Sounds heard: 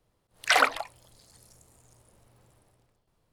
water, splash and splatter, liquid